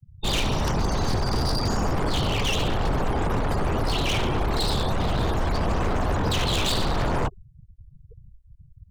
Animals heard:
Black-throated Green Warbler, Red-eyed Vireo